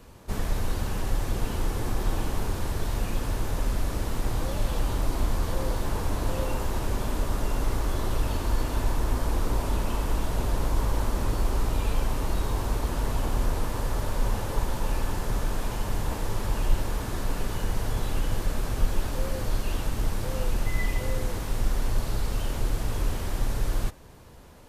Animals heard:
Blue Jay, Hermit Thrush, Mourning Dove, Red-eyed Vireo